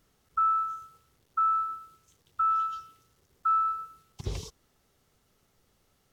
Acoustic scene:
car